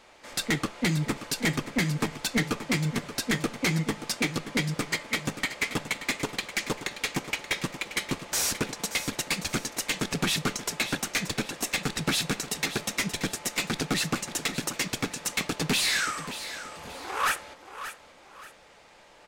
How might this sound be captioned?
generic beatbox 5
5, beatbox, generic, dare-19